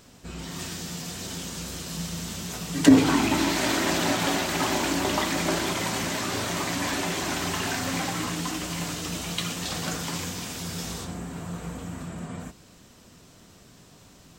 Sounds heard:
running water, toilet flushing